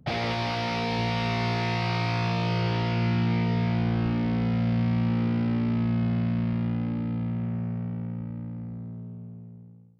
A#2 Power Chord Open